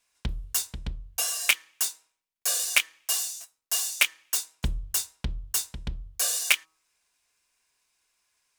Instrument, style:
drum kit, funk